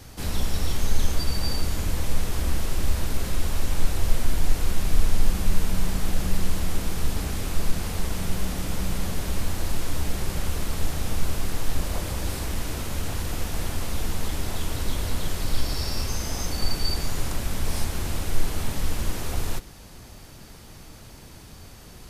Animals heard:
Black-throated Green Warbler, Ovenbird